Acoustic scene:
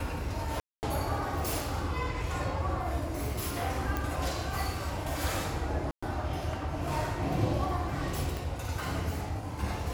restaurant